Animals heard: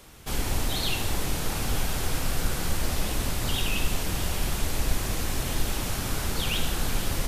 Red-eyed Vireo